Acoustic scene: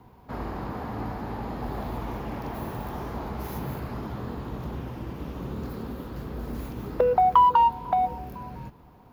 residential area